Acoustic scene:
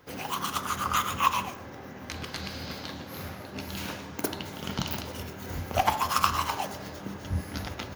restroom